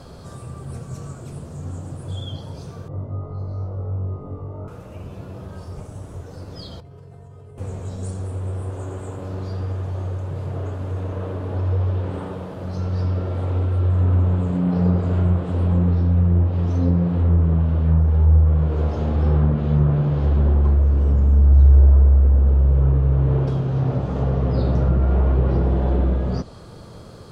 Morning Ambience city
One minute of ambience of a quiet city, some cars, birds and people.
Ambience, Morning, quiet